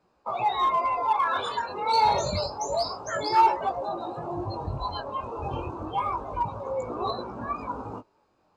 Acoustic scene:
park